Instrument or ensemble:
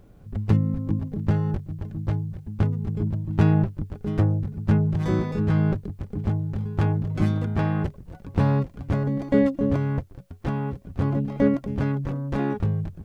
acoustic guitar